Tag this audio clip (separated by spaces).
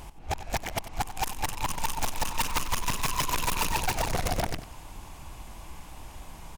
clog pill MTC500-M002-s13 bottle hooves plastic horse